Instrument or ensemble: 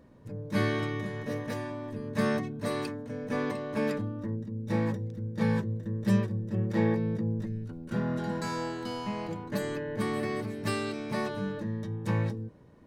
acoustic guitar